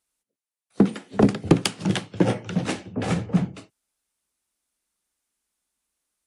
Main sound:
footsteps